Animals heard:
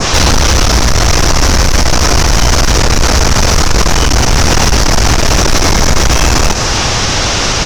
Golden-crowned Kinglet, Wood Thrush